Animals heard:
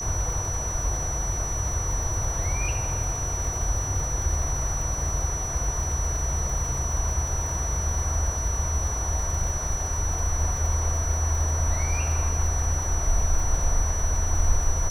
Great Crested Flycatcher